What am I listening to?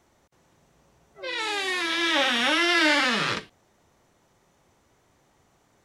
Door creak 004
a door creaking while closing.
creak, creepy, door, horror, sound-effects, sound-fx, spooky